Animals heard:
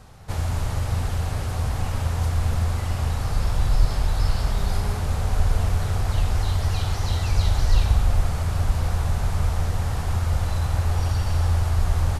Common Yellowthroat, Eastern Towhee, Ovenbird